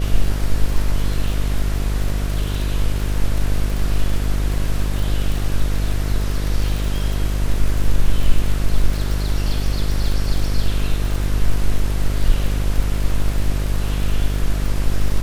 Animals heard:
Ovenbird, Red-eyed Vireo